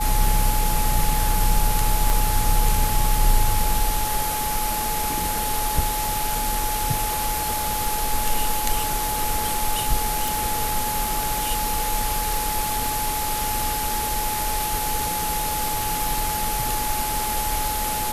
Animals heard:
Hawaii Amakihi